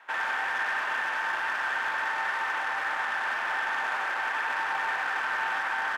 Part of assortment of sounds made with my modular synth and effects.
soundscape, drone, pad, ambient, atmosphere, dark